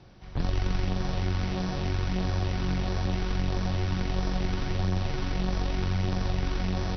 LOW DRONE 002
One of a series I recorded for use in videao soundtacks.